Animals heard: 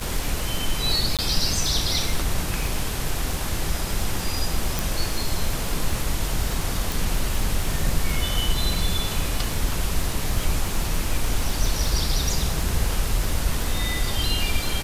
Chestnut-sided Warbler, Hermit Thrush